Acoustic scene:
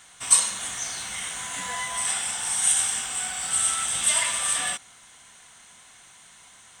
cafe